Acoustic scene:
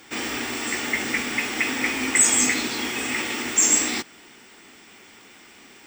park